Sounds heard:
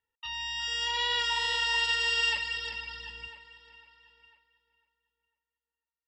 guitar, plucked string instrument, musical instrument, music